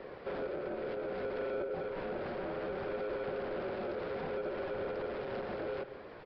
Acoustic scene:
street